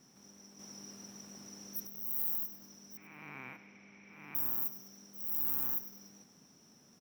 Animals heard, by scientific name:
Uromenus elegans